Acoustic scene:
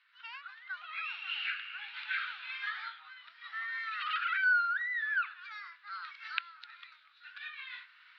park